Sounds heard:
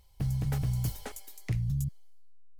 drum kit, percussion, musical instrument, music